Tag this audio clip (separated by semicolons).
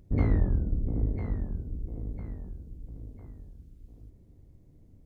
boing; bounce; broken; delay; droid; error; fail; robot; sound; weird; wobble; wrong